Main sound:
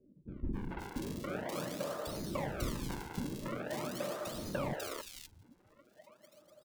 valve